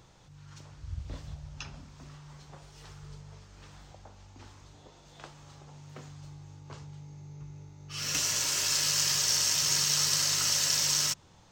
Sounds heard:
footsteps, running water